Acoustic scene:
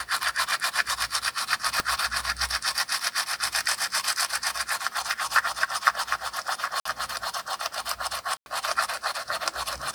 restroom